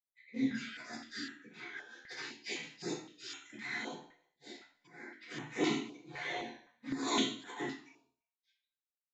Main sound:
sniff